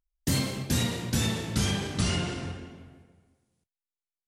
FX Hit Down
Just an effects sound made in FL studio